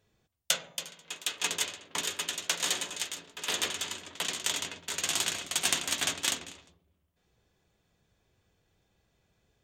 throwing pebbles onto metal12
Contact mic on a large metal storage box. Dropping handfuls of pebbles onto the box.
clack, clacking, contact-mic, gravel, impact, metal, metallic, pebble, pebbles, percussion, percussive, piezo, rocks, rubble, stone, stones, tap, tapping